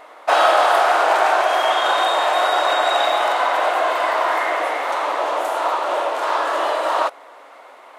Crowd Cheering - Strong Cheering and Soft Rhythmic Cheering
A sound of a cheering crowd, recorded with a Zoom H5.
audience, big, cheer, cheering, concert, crowd, entertainment, event, games, hall, loud, people, sports, stadium